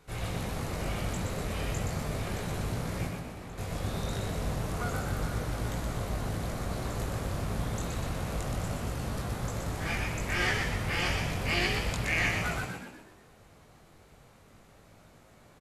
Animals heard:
Canada Goose, Mallard, Northern Cardinal, Red-winged Blackbird